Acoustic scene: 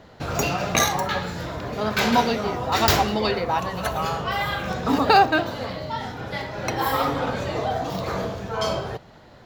restaurant